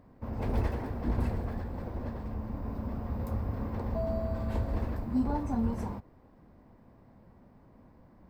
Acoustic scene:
bus